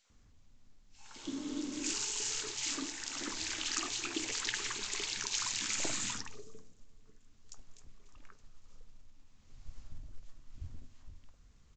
Water tap ON, washing hands, OFF
Water tap being turned on, Martina washes her hands, tap is being turned off, Martina shakes hear hands to dry them.
Part of Martina's Evening Routine pack.
Recorded with TASCAM DR-05
Signed 16 bit PCM
2 channels
You're welcome.
wash, high-quality